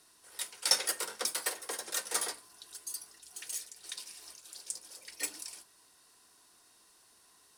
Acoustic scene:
kitchen